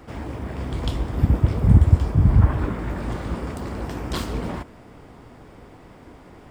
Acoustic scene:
residential area